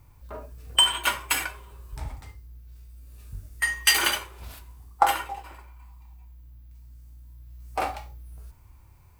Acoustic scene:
kitchen